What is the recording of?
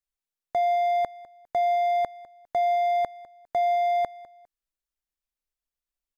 700 Hz beeps
An intermittent but consistent 700 Hz beep like an alarm clock.
alarm, alarm-clock, artificial, beep, beeping, computer, electronic, tone